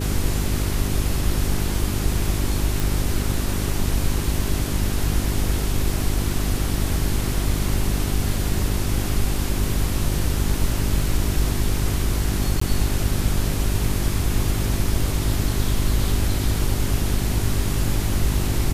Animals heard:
Black-throated Green Warbler, Ovenbird